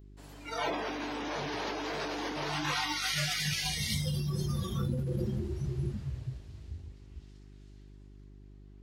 EMALS E-2D Advanced Hawkeye Lauch
Source video description: LAKEHURST, N.J. (Sept. 27, 2011) A U.S. Navy E-2D Advanced Hawkeye aircraft launches using the Electromagnetic Aircraft Launch System (EMALS). EMALS uses stored kinetic energy and solid-state electrical power conversion. This technology permits a high degree of computer control, monitoring and automation. The system will also provide the capability for launching all current and future carrier air wing platforms - lightweight unmanned to heavy strike fighters. (U.S. Navy video/Released).
Advanced, air, airplane, E-2D, EMALS, Hawkeye, launch, lift-off, liftoff, loop, looping, loops, noise, plane, propelled, propeller, repeating, start, turbo, turboprop, twin-turboprop